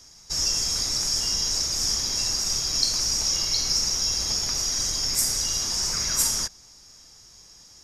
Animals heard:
Gray Antbird, Hauxwell's Thrush, Thrush-like Wren